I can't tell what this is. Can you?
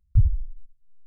This is a simple electronic bass kick, fairly thick sounding.
ableton, bass, frequency, kick, live, low, operator, synthesizer, thick